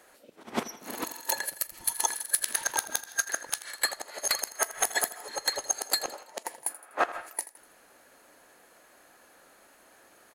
Strange Loop 1
Strange percussion loop
glitch, h5, zoom